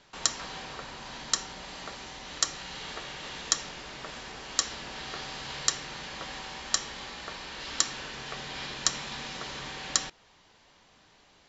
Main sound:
valve